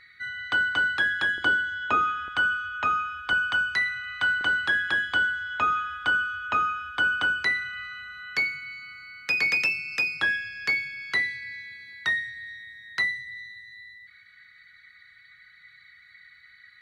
puppet music box recreated
remember to wind that music box everyone
fnaf, puppet, music-box